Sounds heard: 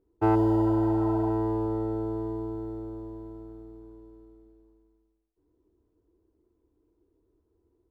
acoustic guitar, guitar, plucked string instrument, musical instrument, music